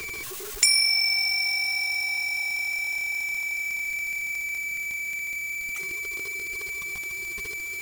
two singing bowl mix